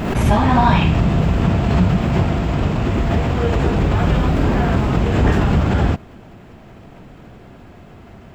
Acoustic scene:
subway